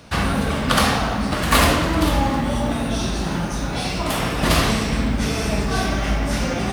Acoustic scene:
cafe